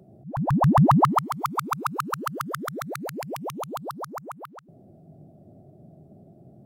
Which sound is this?
Cartoon, Drowning 01
Cartoon, Drowning.
If you enjoyed the sound, please STAR, COMMENT, SPREAD THE WORD!🗣 It really helps!
More content Otw!